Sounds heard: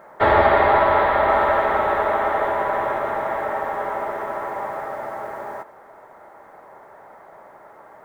knock, door, domestic sounds and home sounds